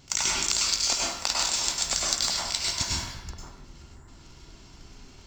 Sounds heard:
wood